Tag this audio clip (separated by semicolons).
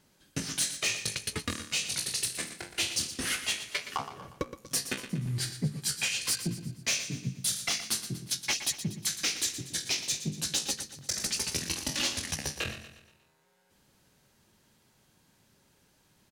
breath; breathing; dance; dark; distortion; effect; electro; electronic; game; gasping; gritty; hardcore; horror; industrial; male; noise; porn-core; processed; random; rave; resonance; sci-fi; sigh; sound; synthesizer; techno; unique; vocal